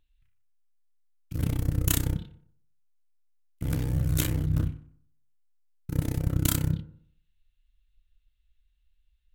Wide growling reese
Weird sounding and really wide growl-ish thing
bass, distorted